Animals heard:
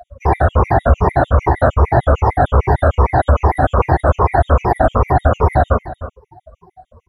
Song Sparrow